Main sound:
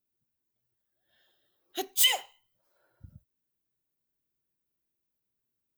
sneeze